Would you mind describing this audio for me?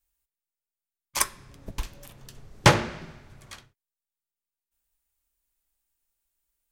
Locker close
This sound shows the noise that a locker does when someone is closing it.
campus-upf, Close, Coin, Key, Locker, Tallers, UPF-CS14